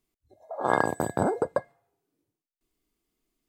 20170101 Big Wine Bottle on Ceramic Floor 11
Big wine bottle on ceramic floor, recorded with Rode iXY.